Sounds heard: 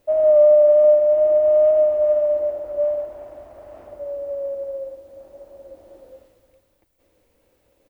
wind